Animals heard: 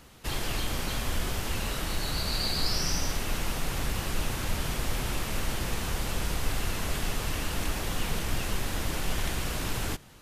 American Robin, Black-throated Blue Warbler, Ovenbird